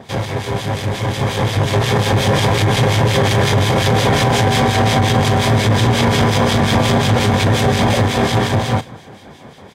Machine,engine running - Boiler firing up
My home gas boiler firing up and heating the house. Sounds rather like an engine or a spaceship
Recorded on Zoom H6 with inbuilt XY mic
boiler, domestic, firing, gas, loud, machine, noise, running, up